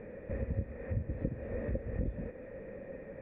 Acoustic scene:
residential area